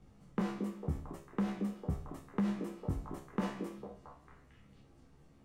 Just a drum loop :) (created with Flstudio mobile)
dubstep, loop, drums, beat, 120bpm, synth